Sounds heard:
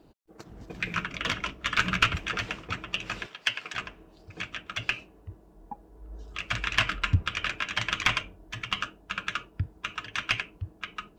keyboard typing